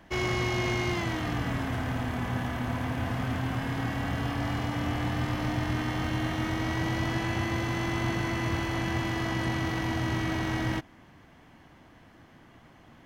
004 - CPU On.L
This is the noise of my PC AMD FX6300 (lillte old :D) booting.